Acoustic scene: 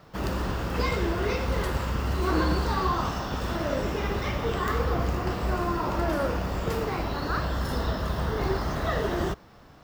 residential area